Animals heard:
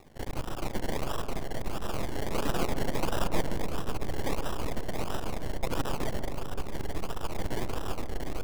Black-and-white Warbler, Black-throated Blue Warbler, Ovenbird, Red-eyed Vireo